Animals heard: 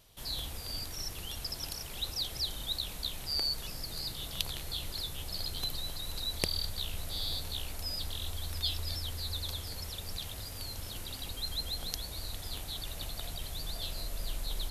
Eurasian Skylark